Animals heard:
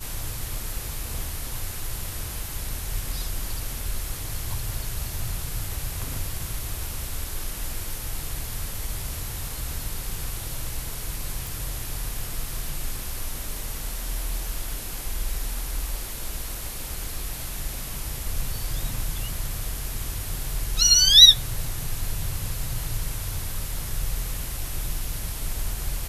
Hawaii Amakihi, Warbling White-eye